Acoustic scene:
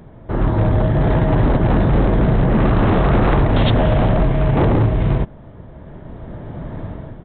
elevator